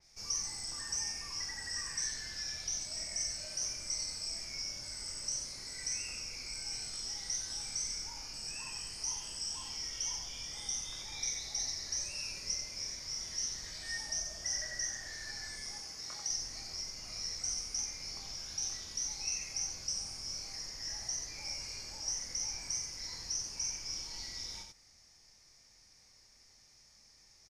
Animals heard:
Black-faced Antthrush, Black-tailed Trogon, Dusky-capped Greenlet, Dusky-throated Antshrike, Hauxwell's Thrush, Long-billed Woodcreeper, Long-winged Antwren, Paradise Tanager, Plumbeous Pigeon, Spot-winged Antshrike, unidentified bird